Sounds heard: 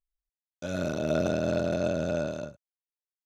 burping and eructation